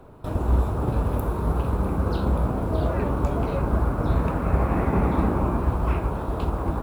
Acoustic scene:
residential area